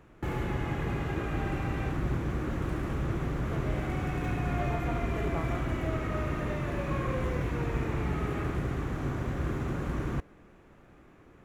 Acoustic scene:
subway